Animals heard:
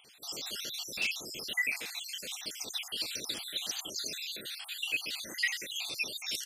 American Robin, Indigo Bunting, Ovenbird, Red-eyed Vireo